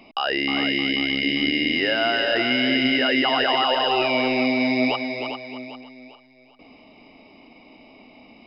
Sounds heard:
singing, human voice